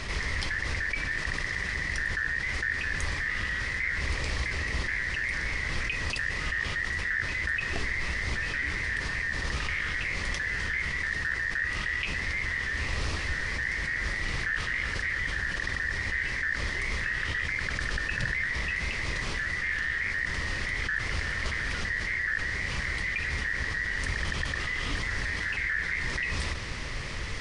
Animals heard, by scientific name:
Boana bischoffi, Leptodactylus latrans, Scinax perereca, Sphaenorhynchus surdus